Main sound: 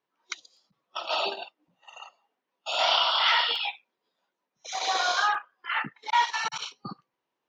sigh